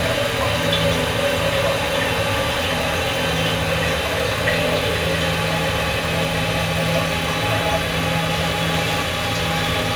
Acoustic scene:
restroom